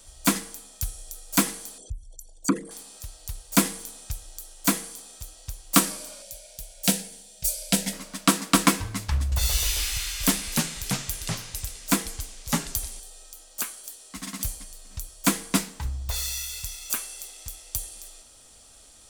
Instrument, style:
drum kit, blues